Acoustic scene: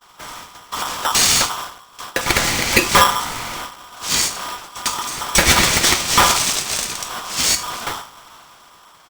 kitchen